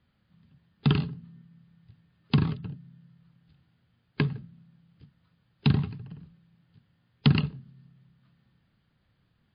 Picking up and setting down a plastic bottle on a wood surface. More diverse handling sounds towards the end of the sample.